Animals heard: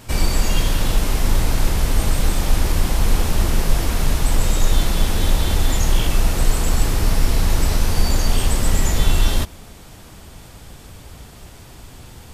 Black-capped Chickadee, Black-throated Green Warbler, Hermit Thrush